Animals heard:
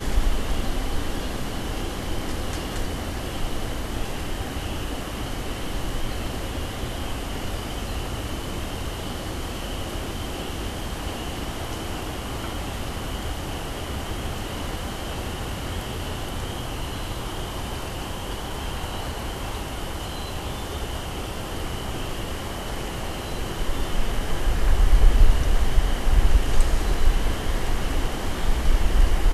Black-capped Chickadee